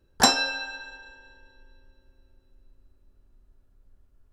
Toy records#01-C3-03
Complete Toy Piano samples. File name gives info: Toy records#02(<-number for filing)-C3(<-place on notes)-01(<-velocity 1-3...sometimes 4).
instrument, instruments, sample, studio, toy, toypiano, toys